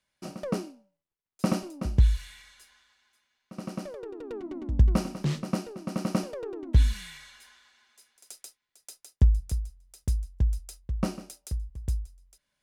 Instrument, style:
drum kit, hiphop